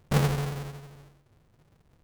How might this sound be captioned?
Metal container hit medium
Hitting a metal container